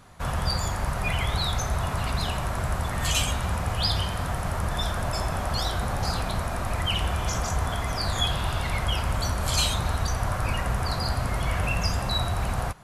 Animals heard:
Common Grackle, Gray Catbird, Red-winged Blackbird